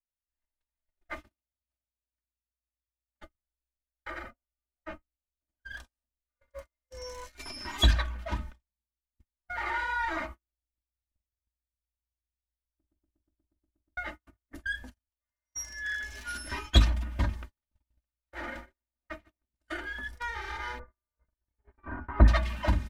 swinging door in tight space +light electric hum
hinge, swinging